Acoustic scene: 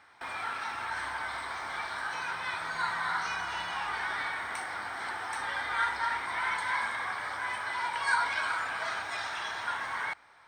residential area